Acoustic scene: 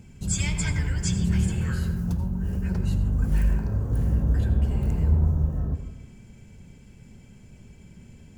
car